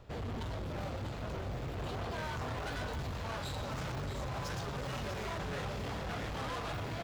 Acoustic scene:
crowded indoor